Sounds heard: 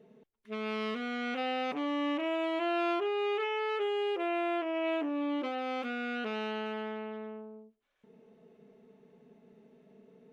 wind instrument and woodwind instrument, musical instrument, music